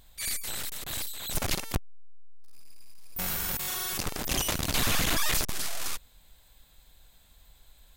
ig4icd32
created by importing raw data into sony sound forge and then re-exporting as an audio file.
glitches, harsh